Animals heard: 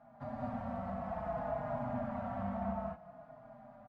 Ovenbird